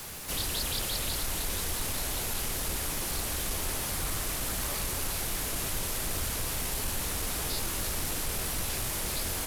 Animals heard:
Hawaii Amakihi